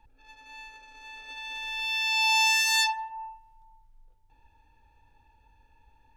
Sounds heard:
bowed string instrument, musical instrument, music